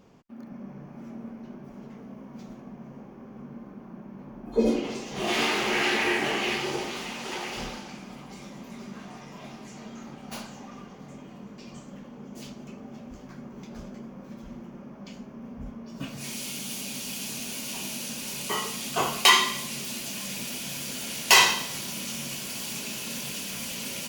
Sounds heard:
cutlery dishes, footsteps, light switch, running water, toilet flushing